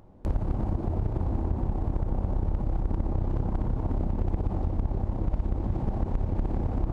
SonyECMDS70PWS digitaldeath
digital, unprocessed, test, microphone, field-recording